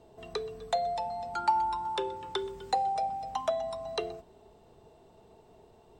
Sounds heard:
phone ringing